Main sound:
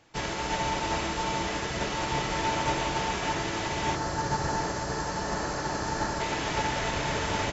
fan